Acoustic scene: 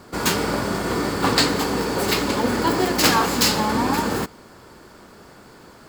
cafe